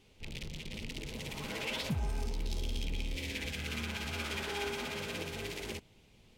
massive distorted impact
An impact sound made using NI Massive, with additional processing.
noise, distorted, impact